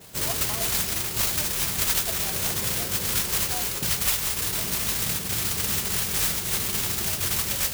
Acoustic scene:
car